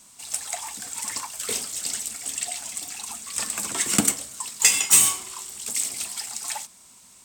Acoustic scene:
kitchen